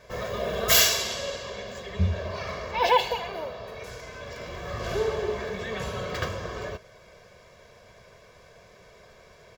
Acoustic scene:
crowded indoor